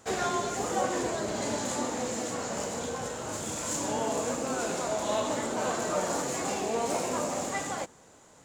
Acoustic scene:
crowded indoor